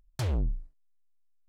Distorted kick created with F.L. Studio. Blood Overdrive, Parametric EQ, Stereo enhancer, and EQUO effects were used.
bass, beat, distorted, distortion, drum, drumloop, hard, hardcore, kick, kickdrum, melody, progression, synth, techno, trance